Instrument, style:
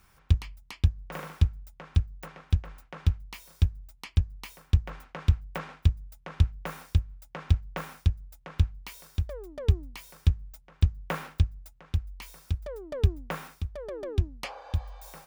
drum kit, afrocuban